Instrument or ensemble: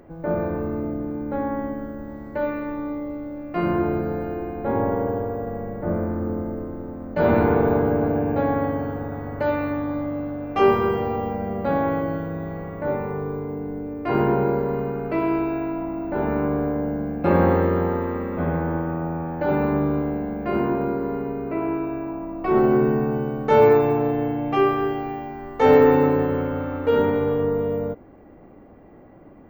solo piano